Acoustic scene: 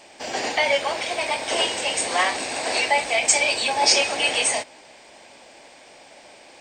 subway